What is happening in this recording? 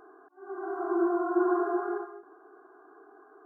msft vs goog v2
Sonified stock prices of Microsoft competing with Google. Algorithmic composition / sound design sketch.
sonification, spectral